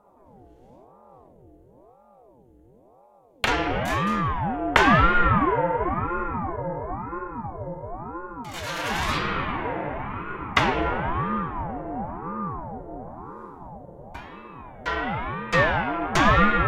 Khim (Thai Stringed Instrument)
This is a flat laying stringed instrument from Thailand called a Khim. It is similar to a zither, with many strings and played with leather-tipped bamboo sticks. I don't know how to properly play or tune the instrument, so I am just making some cool sounds with it.